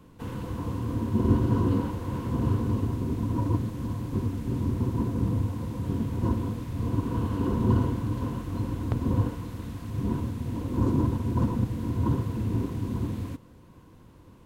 Wind On Vent
A stereo recording of a strong wind blowing on a closed kitchen extractor fan vent. Rode NT4 > FEL battery pre-amp > Zoom H2 line in.